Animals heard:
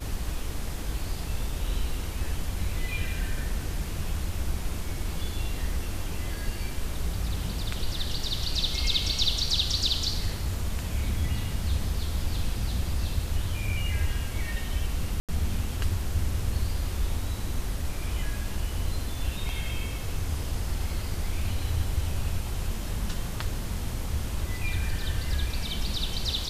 Eastern Wood pewee, Hermit Thrush, Ovenbird, Wood Thrush